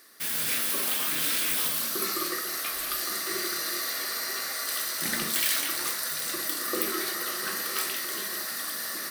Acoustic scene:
restroom